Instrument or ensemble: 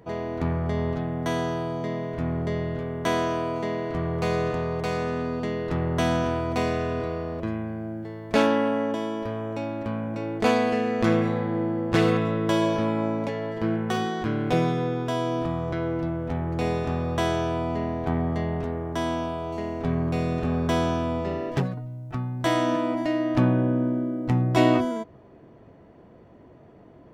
acoustic guitar